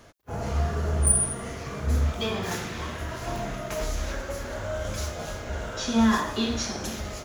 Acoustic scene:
elevator